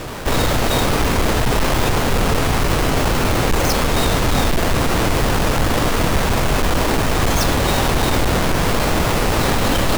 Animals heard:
Green-tailed Towhee, Mountain Chickadee